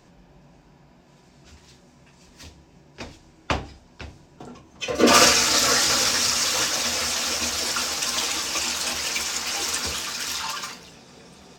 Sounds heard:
footsteps, toilet flushing